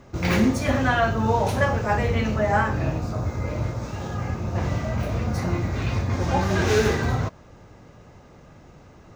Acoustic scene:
crowded indoor